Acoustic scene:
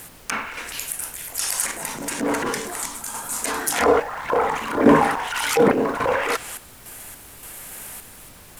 restroom